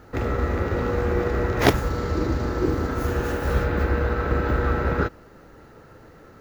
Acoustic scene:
residential area